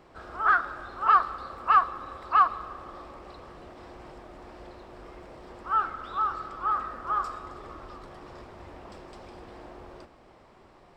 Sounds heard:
crow, bird, wild animals, animal